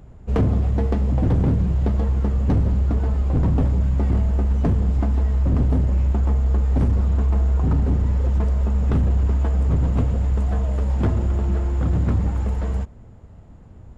I'm at the corner of 5th and Kansas not far from KAIR 93.7FM studios. This sound starts with the band from Part1 departing and a truck passing. Children talk and yell and a man yells something. Another band approaches. A woman seems to tell someone to say cheese in the distance. The file ends when the band gets a bit too loud for my microphone. Recorded with Goldwave with an Asus laptop in my backpack and a Microsoft Lifecam3000 poking out of it facing behind me clothes-pinned to one of the handles of the pack. Unfortunately Microsoft no longer supports their Lifecam apps so it's not possible to turn down the internal mic gain.